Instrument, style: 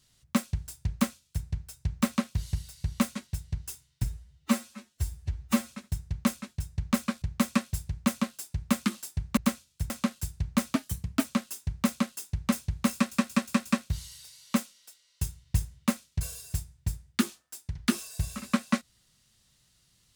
drum kit, rock